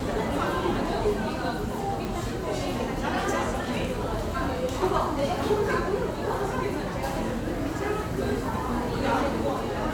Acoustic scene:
crowded indoor